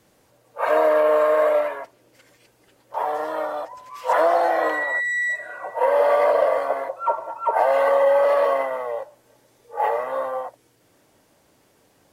Moose Elk Moose and Elk together
Elk, Moose